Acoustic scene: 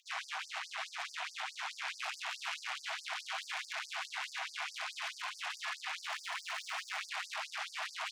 subway